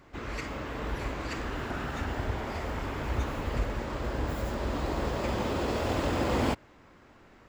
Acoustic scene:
street